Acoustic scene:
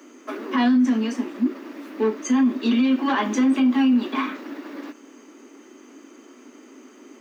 bus